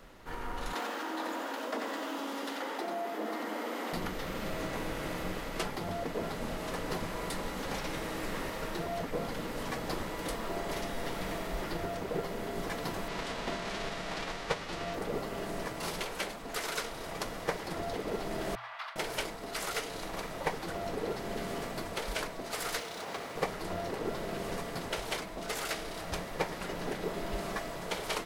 Printer, Distant, A
A raw recording of a MultiXPress X7400GX printer. The recorder was held about 2 metres away from the printer.
An example of how you might credit is by putting this in the description/credits:
The sound was recorded using a "H1 Zoom V2 recorder" on 22nd September 2016.